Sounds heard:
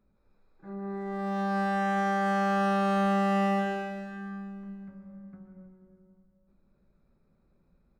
bowed string instrument, musical instrument, music